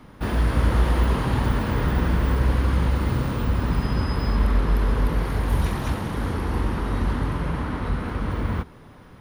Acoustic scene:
street